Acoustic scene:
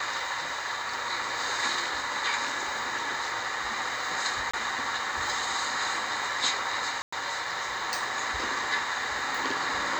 bus